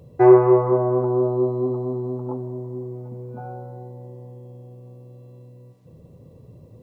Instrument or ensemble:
dan tranh